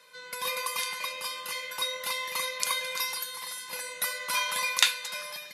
Ding Ding Ding
A metallic dinging sound coming from a small hammer attached to a board of strings. This is a chime-like decoration on a door that makes a nice musical sound when played with.
ding, train, percussion, hitting, incoming, strings, metal